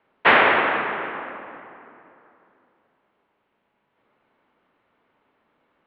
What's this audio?
Spinnerij Grote ruimte ORTF centre-NORM 01-03
Old electric generator room out of use, recorded with a starterpistol recorded with Neumann KM84s in ORTF setup. Centre position.
impulse-response, convolution, IR